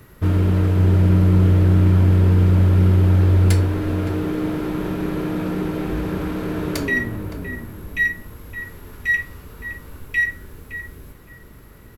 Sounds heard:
microwave oven, domestic sounds and home sounds